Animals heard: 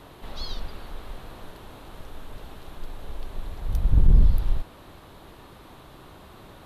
Hawaii Amakihi